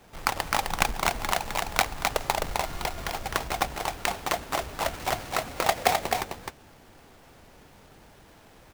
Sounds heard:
livestock and farm animals and working animals, animal